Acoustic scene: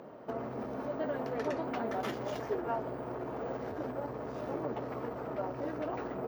bus